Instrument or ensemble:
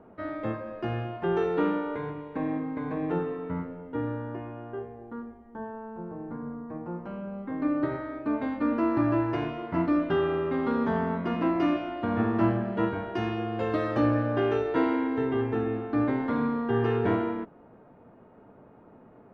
solo piano